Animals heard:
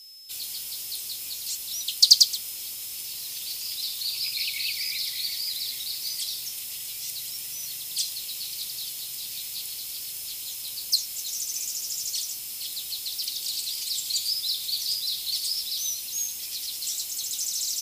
Brown-crowned Tchagra, Purple Grenadier, Red-faced Crombec